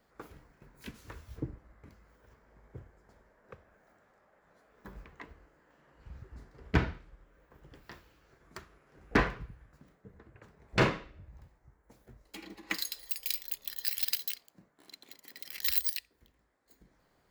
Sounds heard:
footsteps, keychain, wardrobe drawer open close